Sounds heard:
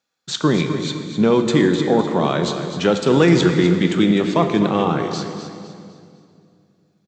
speech, human voice